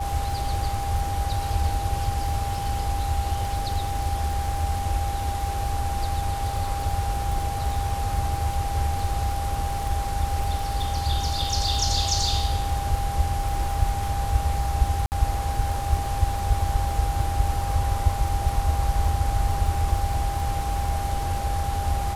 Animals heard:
American Goldfinch, Ovenbird